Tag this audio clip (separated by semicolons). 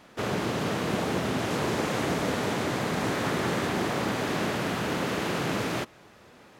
ambient; atmosphere; field-recording; nature; ocean; outside; relaxing; sea; splash; water; waves